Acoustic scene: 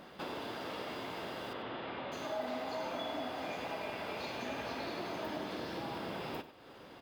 subway station